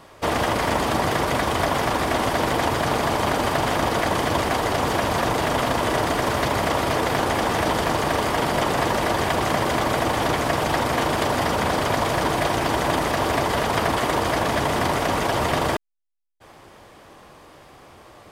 Truck engine running front
A running truck engine recorded from upfront, using a Zoom H2n with the microphones set for MS-recording. MS-decoding is done manually.